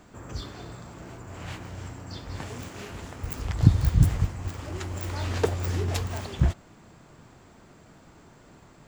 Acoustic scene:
residential area